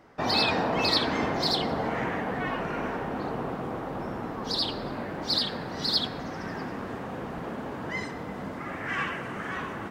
early morning in Bergen, Norway.
ambience, ambient, atmosphere, bergen, birds, city, cityscape, field-recording, morgen, morning, noise, norge, norway, soundscape, traffic